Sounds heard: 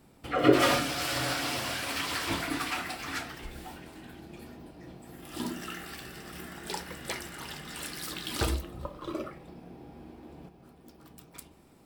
running water, toilet flushing